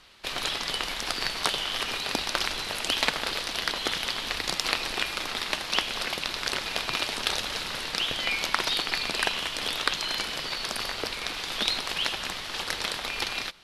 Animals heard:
Apapane, Iiwi